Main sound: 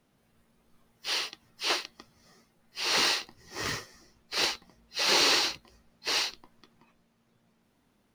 sniff